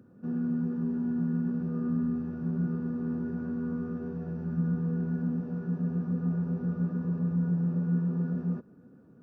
LAYERS 023 - Industrial drone-73
I took for this sound 4 different machine sounds: a wood milling machine, a heavy bulldozer sound, a drilling machine and some heavy beating sounds with a hammer. I convoluted the four sounds to create one single drone of over one minute long. I placed this sound within Kontakt 4 and used the time machine 2 mode to pitch the sound and there you have the Industrial drone layer sound. A mellow drone like soundscape... suitable as background noise. Created within Cubase 5.
drone, industrial, soundscape, background, multisample